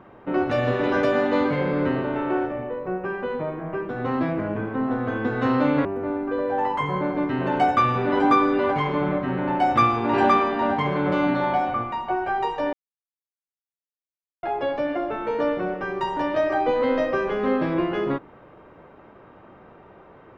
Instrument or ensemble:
solo piano